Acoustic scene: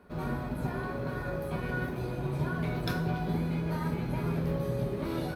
cafe